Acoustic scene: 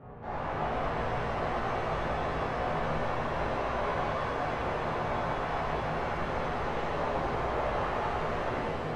subway